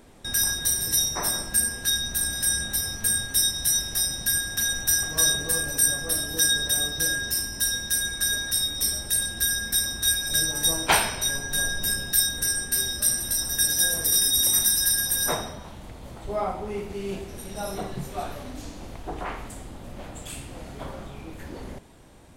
taipei temple bell
a bell sounding in a temple in taiwan
ambient, bell, soundscape, temple